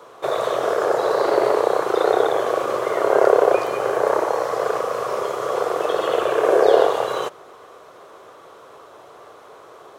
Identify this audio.
[Animal] Common Frog - Call - Ribbit - Water - Grasfrosch - Wasser
Animal, Call, Frog, Frosch, Grasfrosch, Ribbit, sound, Wasser, Water